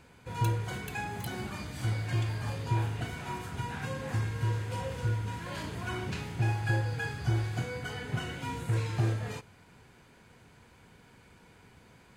Streetmusic in front of a restaurant in Siem Reap / Cambodia,
also containing sounds of the restaurant (plates, glasses)
Date / Time: 2017, Jan. 02 / 21h58m